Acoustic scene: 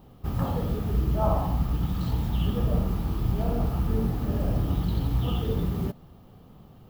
residential area